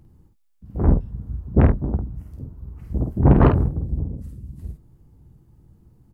Recorded using a zoom h2n recorder. Strong wind. Edited in audacity.